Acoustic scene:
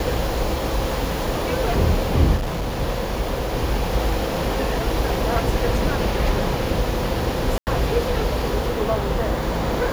bus